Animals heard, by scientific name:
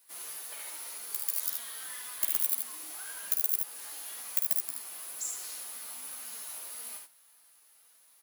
Barbitistes serricauda